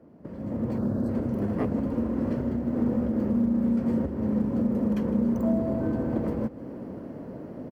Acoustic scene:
bus